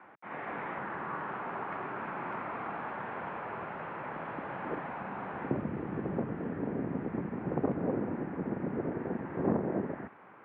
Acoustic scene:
street